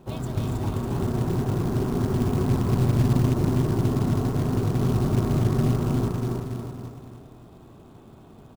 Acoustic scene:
car